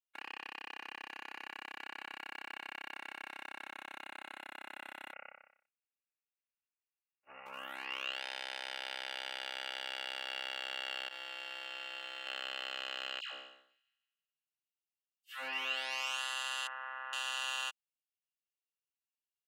EVOLUTION EVS-1 PATCH 076
Preset sound from the Evolution EVS-1 synthesizer, a peculiar and rather unique instrument which employed both FM and subtractive synthesis. This bass sweep sound is a multisample at different octaves.
preset, sweep, evs-1, synthesizer, synth, bass, evolution, patch